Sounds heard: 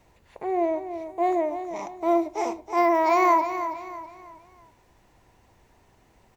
speech, human voice